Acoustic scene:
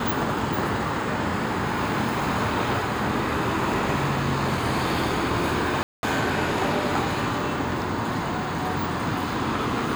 street